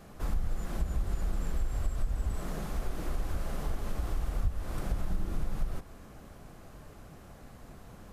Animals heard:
Golden-crowned Kinglet